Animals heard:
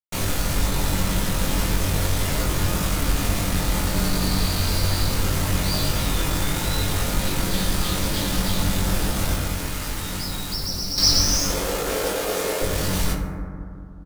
Black-throated Blue Warbler, Eastern Wood pewee, Ovenbird, Pine Warbler